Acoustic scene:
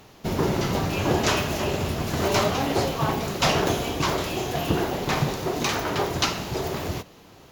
subway station